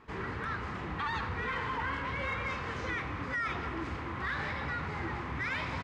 Quiet evening, IJburg, Amsterdam, street noises, kids play. Recorded with a Sony PCM-D100. It is a loop.